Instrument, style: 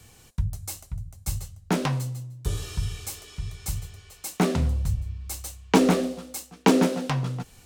drum kit, hiphop